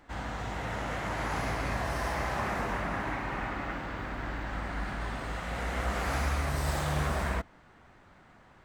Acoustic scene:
street